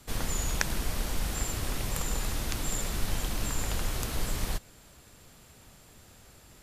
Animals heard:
Brown Creeper